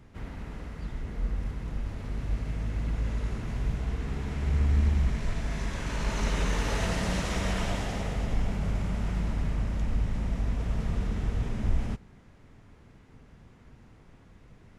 Sound of cars in the city.
Cars, Movement, Sound